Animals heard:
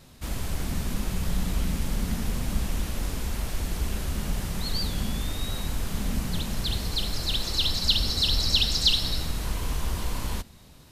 Eastern Wood pewee, Ovenbird, Pine Warbler